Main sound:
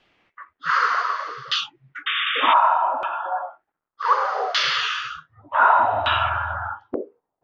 sniff